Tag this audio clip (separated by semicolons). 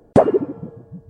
Effect; Kick; FX; Synth; BASS; Studio; DEEP; Sound; ONE-SHOT; One; Dub; wobble; Percussion; Special; Shot; Sequence; FAT; Drum; sample